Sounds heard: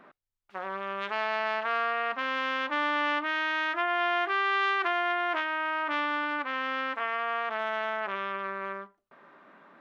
trumpet, brass instrument, musical instrument, music